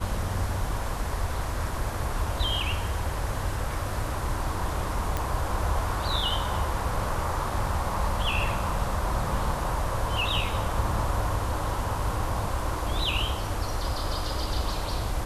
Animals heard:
Northern Waterthrush, Yellow-throated Vireo